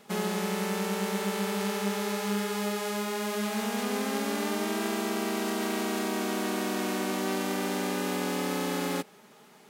testing new generator. this one seems to imitate F1 racing some sort of.